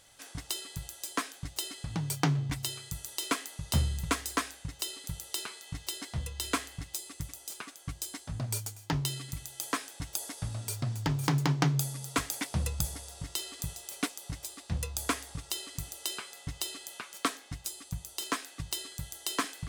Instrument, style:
drum kit, latin